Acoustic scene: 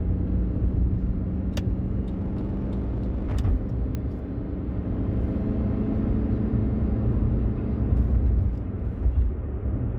car